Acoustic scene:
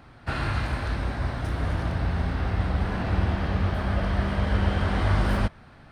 street